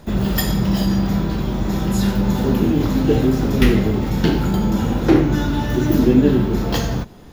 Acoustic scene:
restaurant